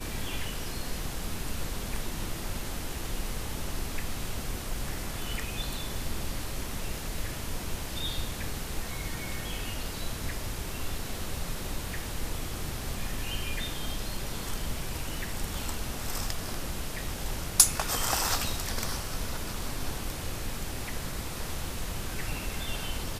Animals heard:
Blue-headed Vireo, Hermit Thrush